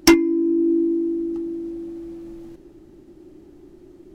Kalimba note4
A single note from a thumb piano with a large wooden resonator.
kalimba, metallic, thumb-piano